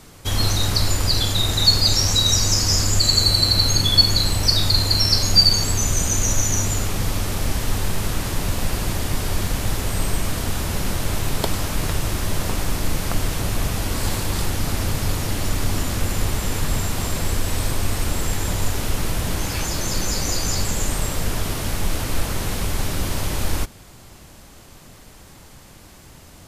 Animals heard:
Blackburnian Warbler, Golden-crowned Kinglet, Winter Wren